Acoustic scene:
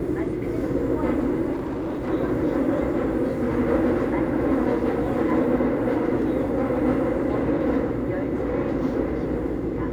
subway